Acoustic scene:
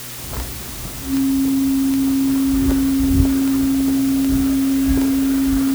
residential area